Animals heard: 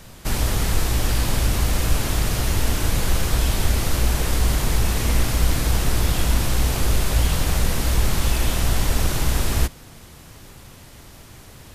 Red-eyed Vireo